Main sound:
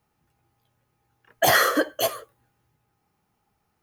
cough